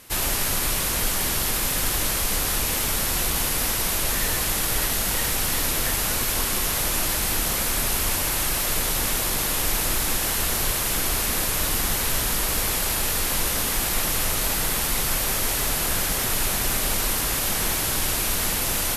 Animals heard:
Erckel's Francolin